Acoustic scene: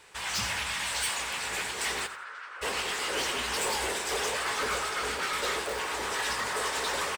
restroom